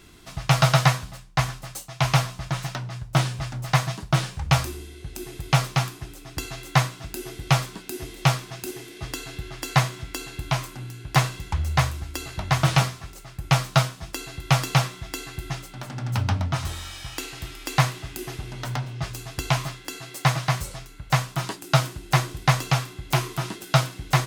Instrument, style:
drum kit, latin